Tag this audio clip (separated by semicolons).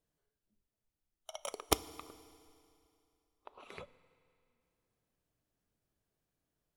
close; closing; glass; glass-bottle; open; opening; pill-bottle; pills